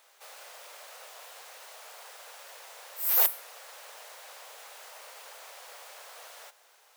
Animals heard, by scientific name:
Poecilimon hoelzeli